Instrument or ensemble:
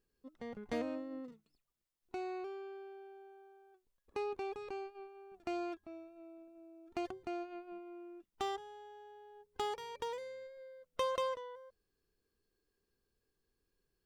acoustic guitar